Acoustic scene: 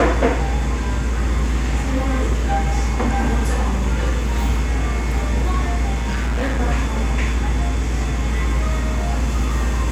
cafe